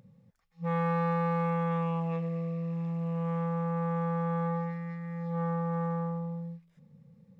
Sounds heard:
wind instrument and woodwind instrument, musical instrument, music